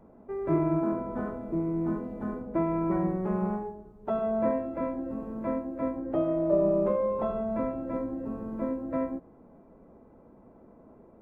4. Lacuna - Jorge A
canción para fondear. song for a musci bed. recorded with alesis interfaz an shure microphone
canci, n, song